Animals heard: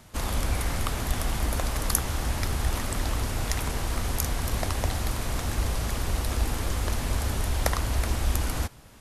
Northern Cardinal